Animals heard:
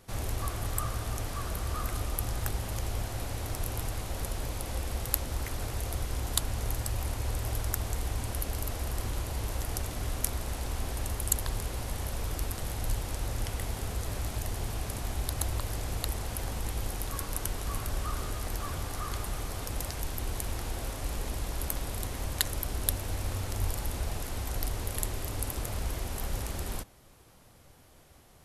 American Crow